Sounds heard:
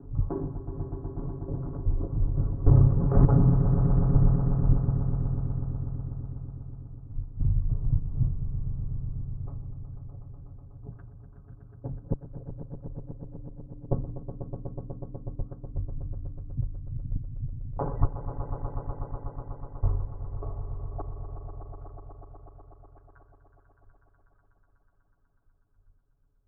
door open close, footsteps, keychain, light switch